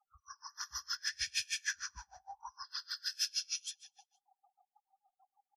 efecto vocal creado en el closet
closet, efecto, vocal